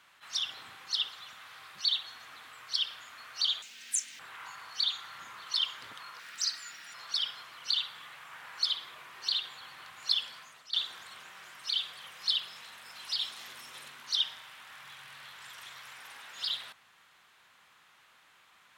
Sound of whistling birds (or just one, don't know). Recorder with a Behringer ECM8000.